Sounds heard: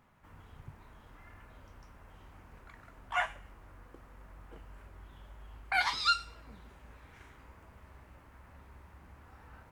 bird vocalization and bird call and bird song, bird, wild animals, animal